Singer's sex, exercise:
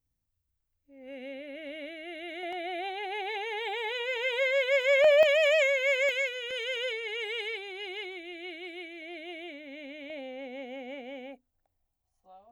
female, scales